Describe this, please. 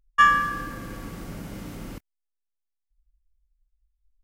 Megabottle - 22 - Audio - Audio 22
Various hits of a stainless steel drinking bottle half filled with water, some clumsier than others.
steel, hit, ring, ting, bottle